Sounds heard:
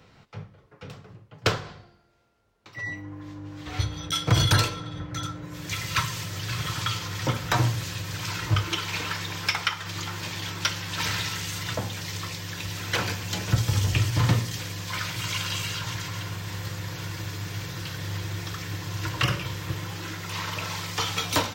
cutlery dishes, microwave, running water